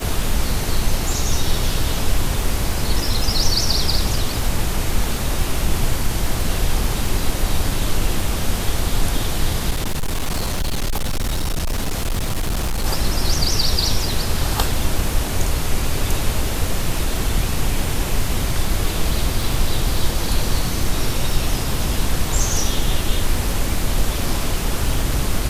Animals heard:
Black-capped Chickadee, Chestnut-sided Warbler, Indigo Bunting, Ovenbird